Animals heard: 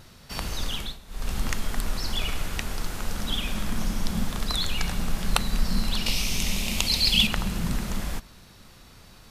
Black-throated Blue Warbler, Black-throated Green Warbler, Red-eyed Vireo